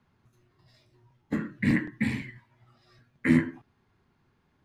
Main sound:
throat clearing